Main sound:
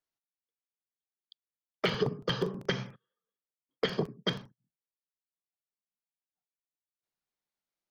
cough